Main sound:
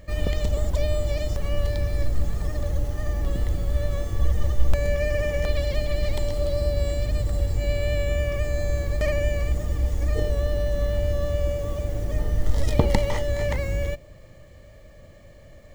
mosquito